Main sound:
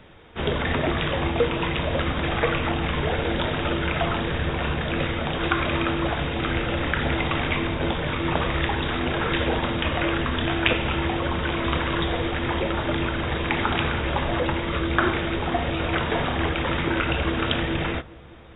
pump